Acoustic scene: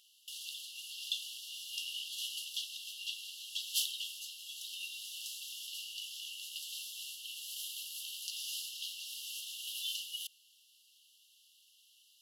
crowded indoor